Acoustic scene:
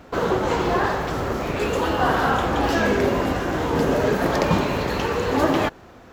crowded indoor